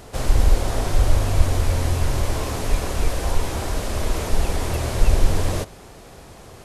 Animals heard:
Tufted Titmouse